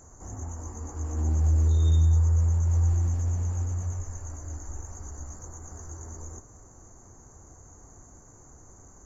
Outside during the day ambience
Used for an outdoor Ambience noice.
general-noise, background-sound, background, ambience, atmosphere, soundscape